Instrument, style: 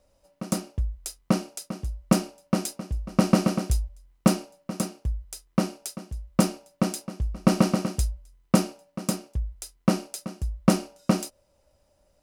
drum kit, funk